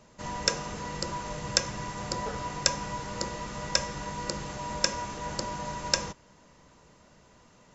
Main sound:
valve